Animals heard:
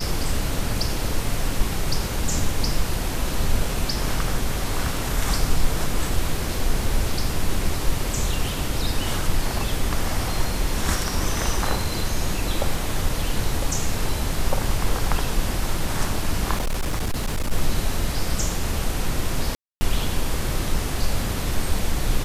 Black-throated Green Warbler